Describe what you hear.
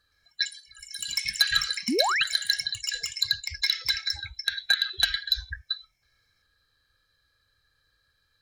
for the second sound I shake ice cubes in a glass, I amplify the sound and reduce the height.